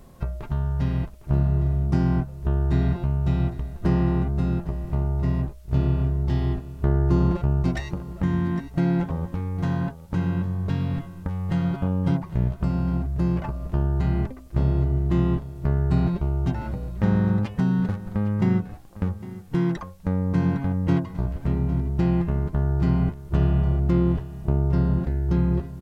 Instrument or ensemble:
acoustic guitar